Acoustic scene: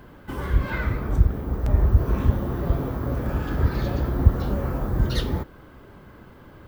residential area